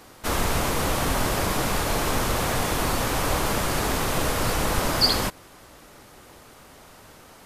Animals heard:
Dusky Flycatcher, Fox Sparrow